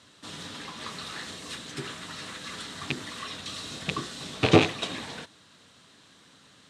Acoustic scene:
kitchen